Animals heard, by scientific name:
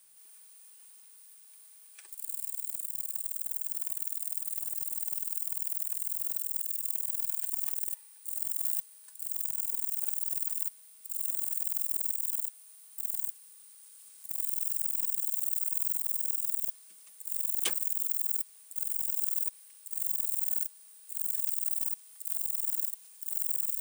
Broughtonia domogledi